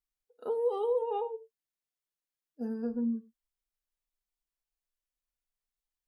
Nervous wail
A nervous, wailing cry when someone was stuck on how to do some work.
nervous, overwhelmed, scared, shiver, stressed, wail